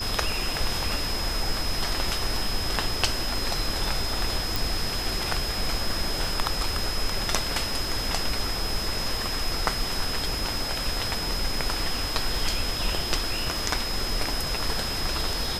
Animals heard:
Black-capped Chickadee, Ovenbird, Scarlet Tanager